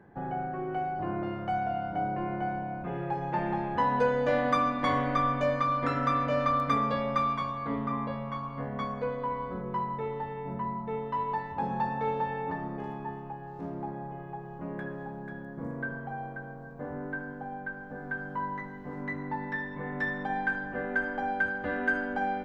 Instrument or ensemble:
solo piano